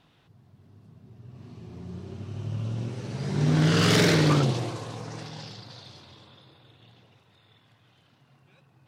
Diesel Drive by #4 MZ000007
Ford F350 highly modified diesel engine with after-market turbo drives past
Recorded with Marantz PMD660 & Sennheiser e835 Mic
exhaust, Tuned, Diesel, Turbo, Whistle, Truck, Turbo-diesel